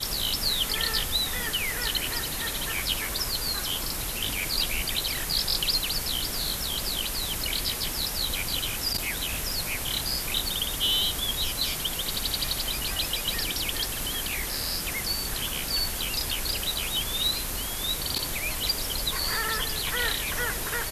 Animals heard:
Erckel's Francolin, Eurasian Skylark